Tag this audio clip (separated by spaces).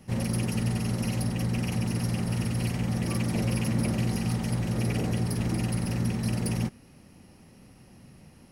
soda noise hum machine